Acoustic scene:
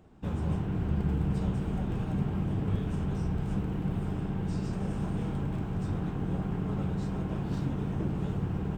bus